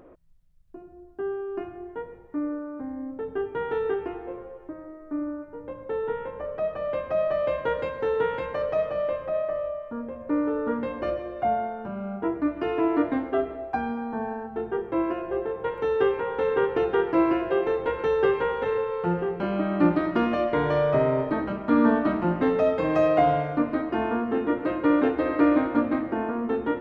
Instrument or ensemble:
solo piano